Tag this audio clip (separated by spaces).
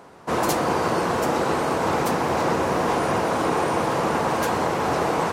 engine background motor cinematic atmosphere brazil BG field-recording FX Tascam-HD-P2 ambient factory machine Sennheiser-ME-66 machinery industrial